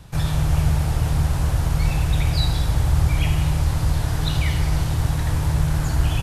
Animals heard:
Gray Catbird